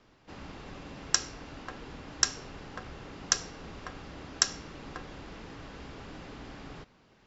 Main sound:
valve